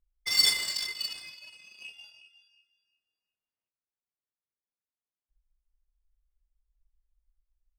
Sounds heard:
chime, bell